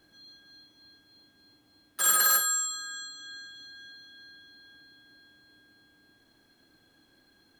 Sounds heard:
telephone, alarm